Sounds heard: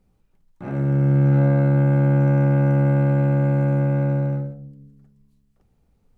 bowed string instrument, musical instrument, music